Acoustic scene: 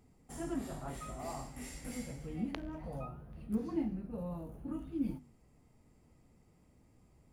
elevator